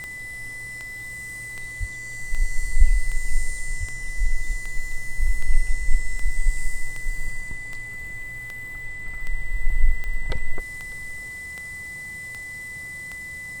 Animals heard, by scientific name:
Neotibicen davisi